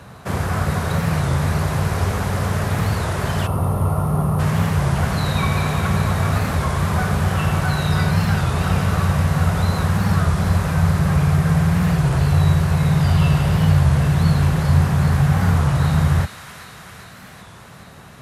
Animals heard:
Baltimore Oriole, Canada Goose, Eastern Phoebe, Red-winged Blackbird